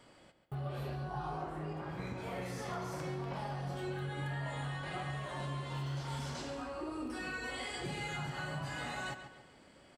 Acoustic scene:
cafe